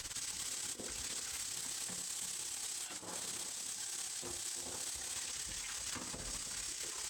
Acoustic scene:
kitchen